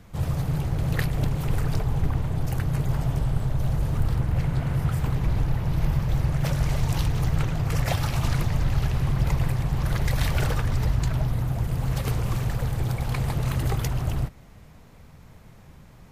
eighty containers 1
About 80 sea containers moving downstream on a ship towards Rotterdam (nl). I'm sitting on the riverbank with a recording Edirol R-09.
field-recording, traffic, water, river, engine, noise, nature